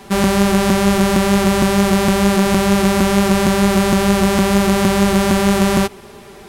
2osc SuperSaw
Sample I using a Monotron.